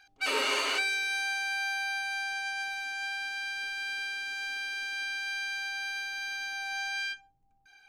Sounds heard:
bowed string instrument, musical instrument, music